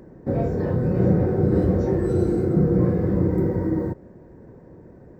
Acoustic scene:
subway